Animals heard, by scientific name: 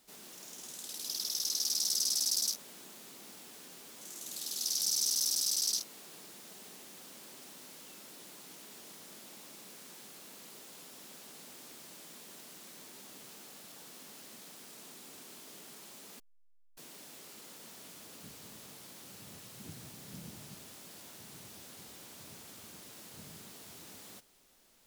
Chorthippus biguttulus